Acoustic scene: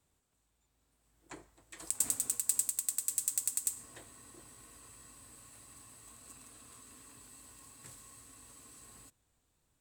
kitchen